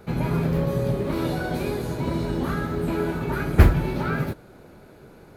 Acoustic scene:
cafe